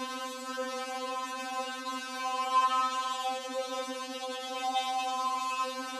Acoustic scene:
restroom